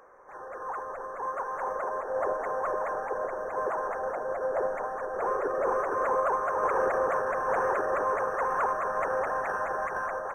Designed Sci-Fi Atmospheres - Harmonic - 015
A collection of free sounds from the sound library "Designed Atmospheres".
electricity, spaceship, soundscape, sci-fi, pad, fx, power, sfx, drone, noise, transition, effect, processed, ambience